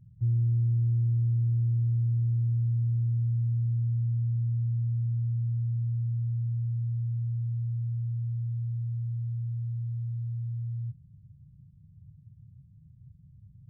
Dist Chr Gmin up
E (6th) string 3rd fret, A (5th) string 1st fret, and D (4th) string, open. Up strum.
chords, rhythm-guitar, distorted-guitar, guitar-chords, distortion, rhythm, distorted